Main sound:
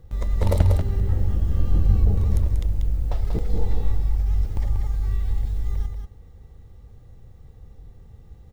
mosquito